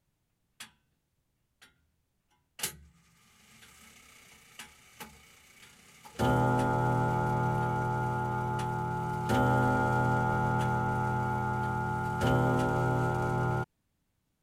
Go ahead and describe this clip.
I didn´t made it until midnight. 11pm, Olympus LS-10 recorder in a grandfather clock. Sorry, that it isn´t a longer recording, but it wasn´t recorded at my place.
11pm, chimes, clock, field-recording, grandfatherclock, ringtone, time